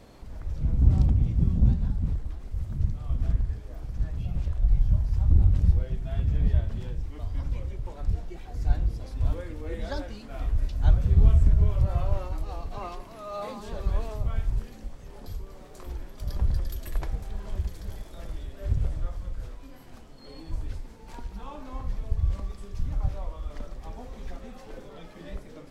Marrakech Walking Souks
Walking through Marrakech souks early evening.
Africa, ambience, noise